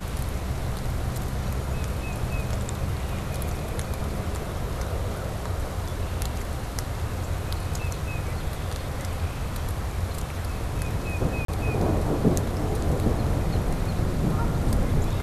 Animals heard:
American Crow, Northern Cardinal, Tufted Titmouse